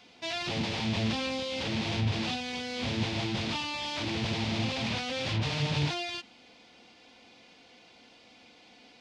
A little guitar riff i recorded yesterday
congadh, electric, electric-guitar, gitarre, guitar, harcore, metalcore, riff, rock